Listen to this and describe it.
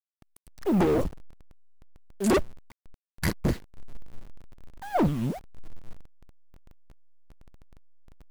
Dog Sounds Gulp Chew Swallow
This sound has many different dog type swallows chews and gulping. I was trying to this for my mobile app game. Listen to it you may find what you need. The quality is ok and some are really bad. Good luck!